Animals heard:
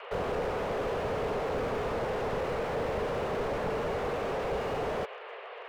Black-throated Green Warbler, Red-breasted Nuthatch